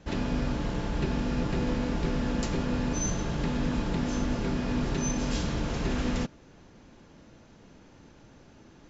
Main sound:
slide rail